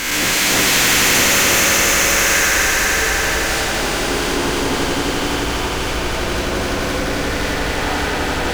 080909 02 grinder metal
grinder over metal hardware